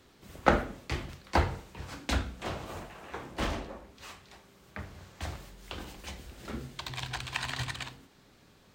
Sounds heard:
footsteps, keyboard typing, window open close